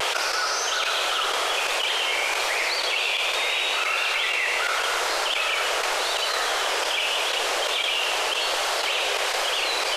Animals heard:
Black-capped Chickadee, Black-throated Blue Warbler, Eastern Wood pewee, Red-eyed Vireo, Rose-breasted Grosbeak